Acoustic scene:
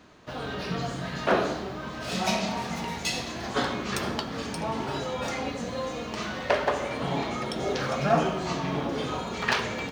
cafe